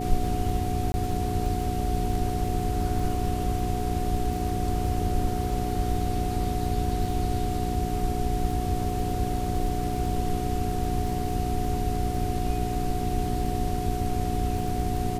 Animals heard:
Ovenbird